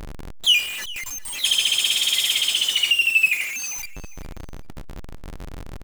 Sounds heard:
bird, wild animals, animal